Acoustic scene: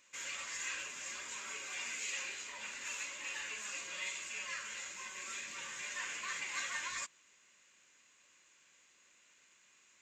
crowded indoor